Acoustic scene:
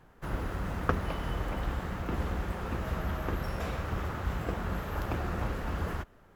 subway station